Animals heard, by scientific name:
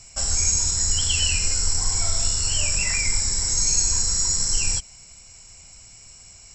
Physalaemus cuvieri